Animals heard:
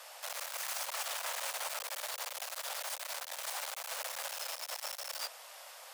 Black-throated Green Warbler, Ovenbird